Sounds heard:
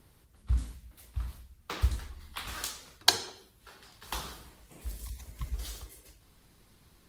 footsteps, light switch